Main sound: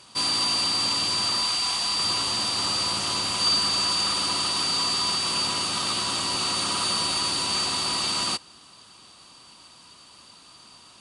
power drill